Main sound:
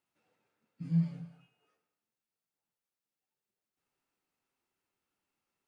sigh